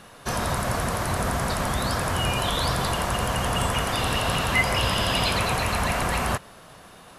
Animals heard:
Northern Cardinal